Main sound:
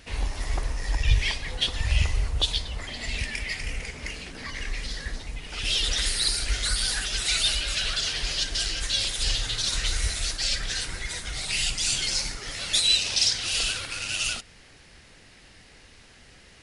crying